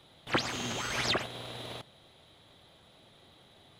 Sweeping the shortwave dial -- noise & tones filtered by changes in radio frequency.